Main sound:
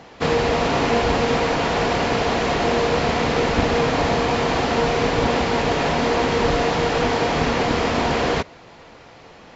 fan